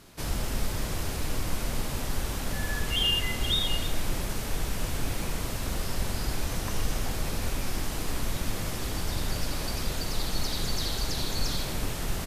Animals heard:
Black-throated Blue Warbler, Hermit Thrush, Ovenbird